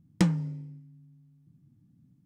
Yamaha Beech Custom Tom High
Hard stick hit on Yamaha Beech Custom drum kit tom
sabian, ludwig, paiste, cymbal, percussion, yamaha, pearl, drum, zildjian